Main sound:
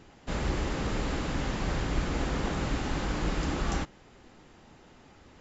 valve